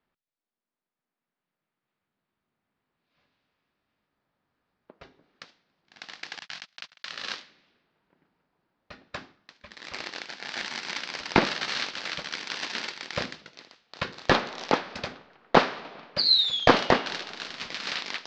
56 shot candle barrage 1, 5th november 2012
This is a recording of a 56 shot candle barrage garden firework being set off on bonfire night (november 5th) 2012.
The firework contained shells which crackle, bang, and whistle.
Recording date: 2012/11/05
Recording location: my back garden, crosby, liverpool, merseyside, UK.
Recording equipment: 2X Shore SM58 dynamic cardioid microphones arranged in a spaced pair, into a Behringer XENYX QX mixer, into the olympus DM5 digital recorder.